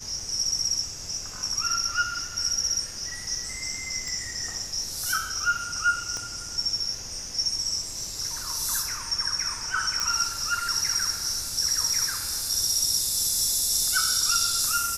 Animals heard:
Black-faced Antthrush, Thrush-like Wren, White-throated Toucan, unidentified bird